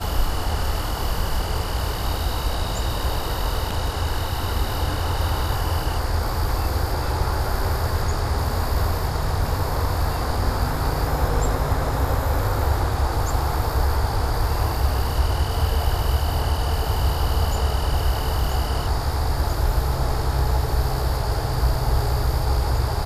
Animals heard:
Black-capped Chickadee